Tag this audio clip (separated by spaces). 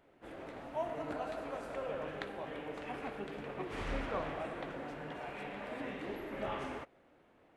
museum steps footsteps ambience british-museum voices field-recording atmosphere